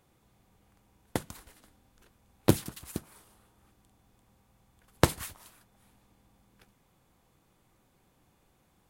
body falls
Some thumps and thuds with a little bit of slide. Boxing targets getting smacked together.
Recorded with h4n, editing with Adobe Audition CC 2014